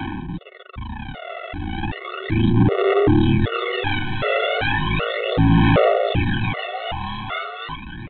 A heavily processed effect to resemble a spaceship jumping to warp speed or a laser-firing, whatever you need it for. Have fun :)
interstellar, space, light-speed, warp, laser, light, travel, ship, spaceship, speed, sci-fi